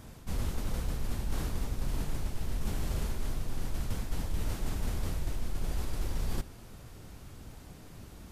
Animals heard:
Yellow-rumped Warbler